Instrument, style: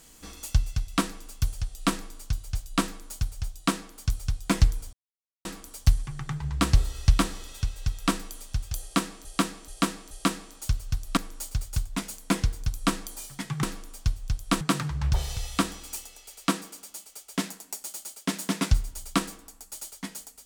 drum kit, rock